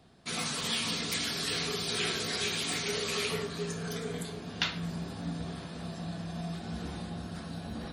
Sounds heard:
running water